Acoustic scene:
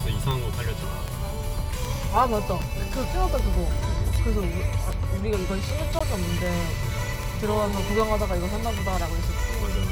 car